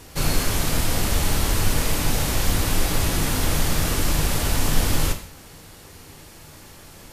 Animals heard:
Black-throated Green Warbler